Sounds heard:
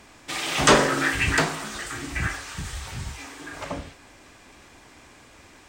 door open close, toilet flushing